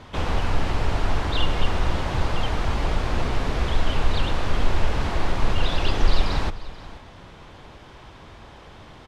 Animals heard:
Chestnut-sided Warbler, Red-eyed Vireo